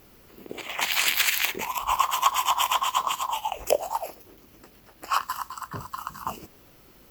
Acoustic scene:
restroom